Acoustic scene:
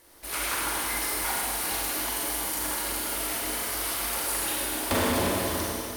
kitchen